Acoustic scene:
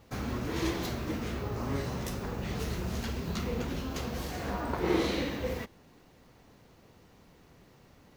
crowded indoor